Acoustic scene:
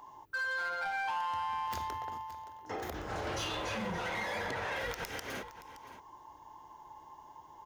elevator